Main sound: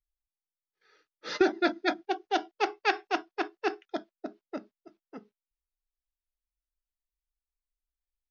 laughter